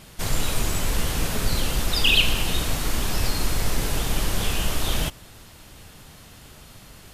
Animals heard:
Blackburnian Warbler, Red-eyed Vireo, Scarlet Tanager